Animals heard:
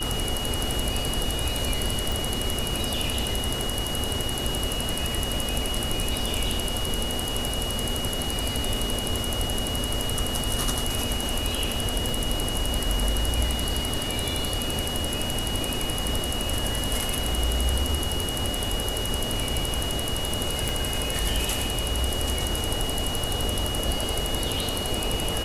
Red-eyed Vireo, Wood Thrush